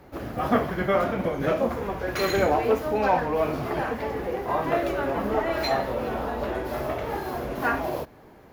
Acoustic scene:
crowded indoor